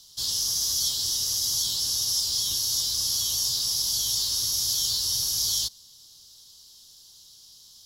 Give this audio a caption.
Cicadas in Kansas USA